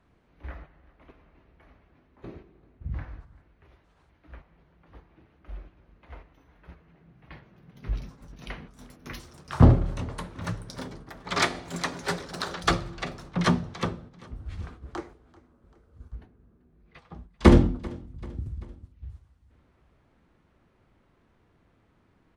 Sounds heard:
door open close, footsteps, keychain